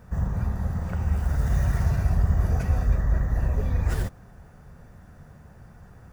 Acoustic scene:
car